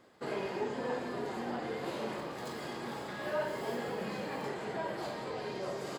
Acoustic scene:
crowded indoor